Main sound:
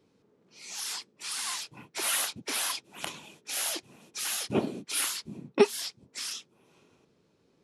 sniff